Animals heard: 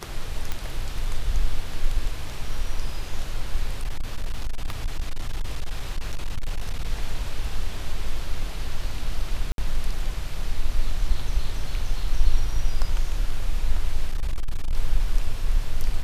Black-throated Green Warbler, Ovenbird